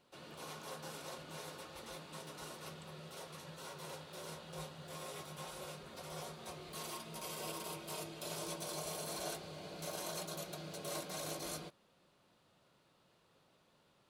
WC-Chasse d'eau2
A drive out of water from the toilet recorded on DAT (Tascam DAP-1) with a Sennheiser ME66 by G de Courtivron.